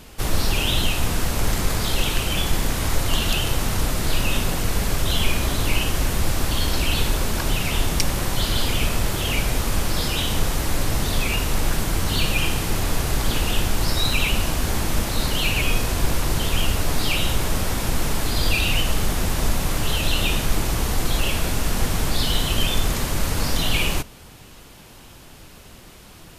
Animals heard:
Red-eyed Vireo